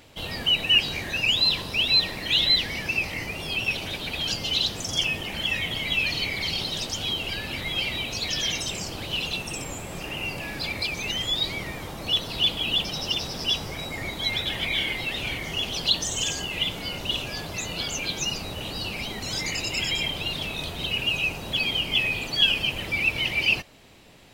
Full-Chorus
Dawn chorus on a windy morning, on Cumberland Campsite in Fort Augustus.
birds, bird-song, dawn-chorus, field-recording